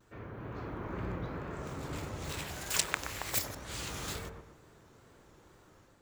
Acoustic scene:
park